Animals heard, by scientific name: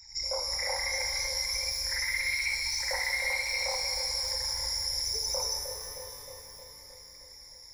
Boana albopunctata, Boana lundii